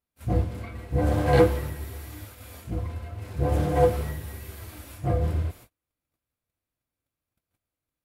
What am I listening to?
Evil Machine Loop 00
A weird and low pitched mechanical loop sound to be used in horror games. Useful for evil machines running endlessly, tormenting the world og peace and goodness.
ambience, epic, fantasy, fear, frightening, frightful, game, gamedev, gamedeveloping, games, gaming, horror, indiedev, indiegamedev, loop, rpg, scary, sfx, terrifying, video-game, videogames